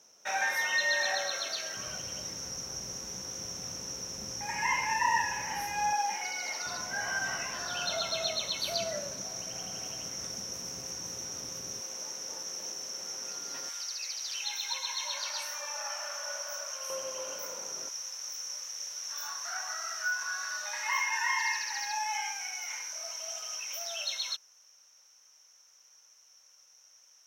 Amanhecer no bairro Curiachito.
Data: 02/jun/2016
Horário: 04:00
Gravado com gravador de mão Sony PCM-D50.
Som captado por: Maria Clara Arbex.
Este som faz parte do Mapa Sonoro de Cachoeira
Dawn in Curiachito neighborhood.
Date: Jun/02/2016
Time: 04:00 A.M.
Recorded with handy recorder Sony PCM-D50.
Sound recorded by: Maria Clara Arbex.
This sound is part of the Sound Map of Cachoeira City
amanhecer, ambience, birds, cicada, cigarra, curiachito, curiaxito, dawn, field-recording, galos, nature, natureza, p, roosters, ssaros, varanda